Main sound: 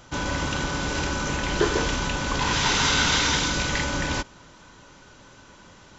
pump